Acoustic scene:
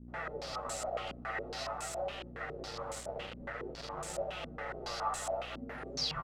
elevator